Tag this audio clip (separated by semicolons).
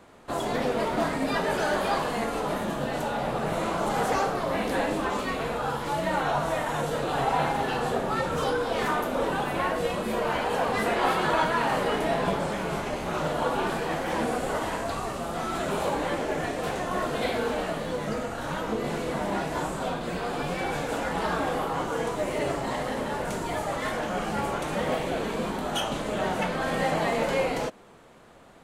ambience; field-recording; korea; seoul; voice